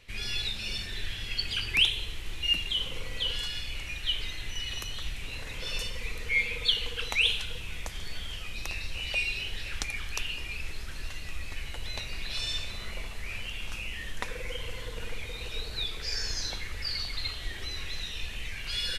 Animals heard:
Hawaii Amakihi, Iiwi, Red-billed Leiothrix